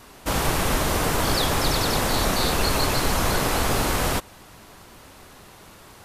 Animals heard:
Fox Sparrow